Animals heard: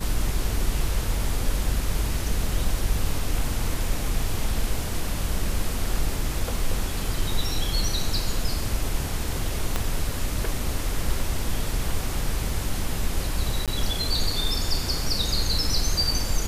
Winter Wren